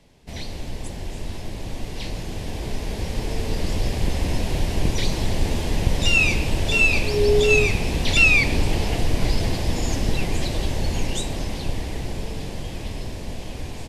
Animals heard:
Black-headed Saltator, Brown Jay, Buff-throated Saltator, Rufous-capped Warbler